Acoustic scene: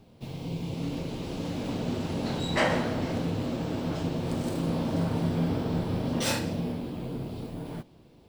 elevator